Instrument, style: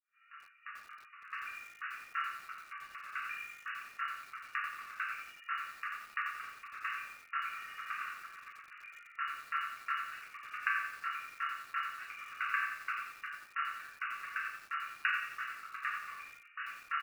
drum kit, latin